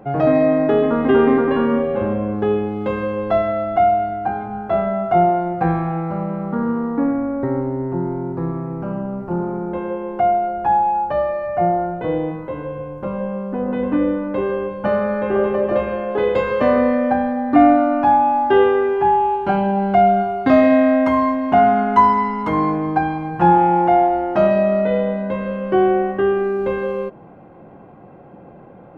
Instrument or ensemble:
solo piano